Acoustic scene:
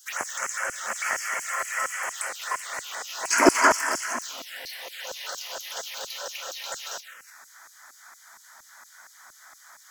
restroom